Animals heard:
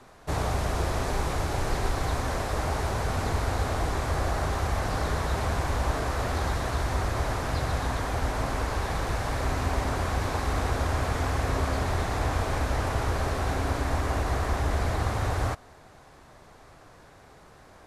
American Goldfinch